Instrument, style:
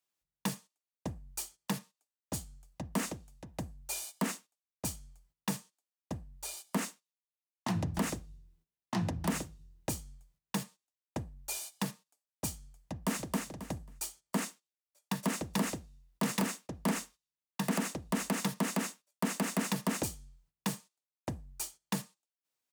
drum kit, funk